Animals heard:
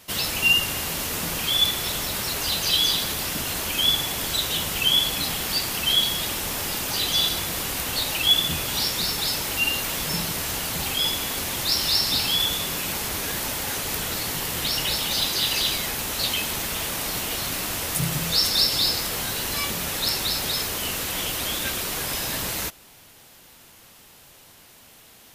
African Pied Wagtail, White-browed Robin-Chat